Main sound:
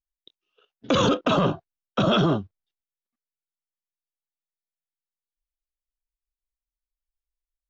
cough